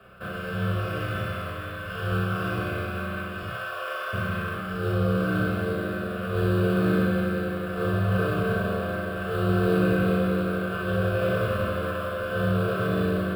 "Kill me". Part of my "Death be not proud" sample pack which uses words from the poem by John Donne to explore the boundaries between words, music, and rhythm. Read by Peter Yearsley of Librivox.
ambience, electro, electronic, music, poetry, processed, synth, voice